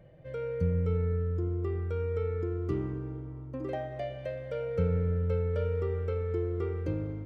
This is a tune I used to play on my guitar.
Beat, Melody, Nostalgia, Soothing, Strings